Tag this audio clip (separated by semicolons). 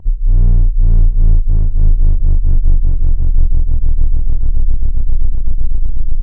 140-bpm; audacity; bass; down; loop; low; pitch-shift; power; power-down; sine; sub; sub-bass; tech; technology; wobble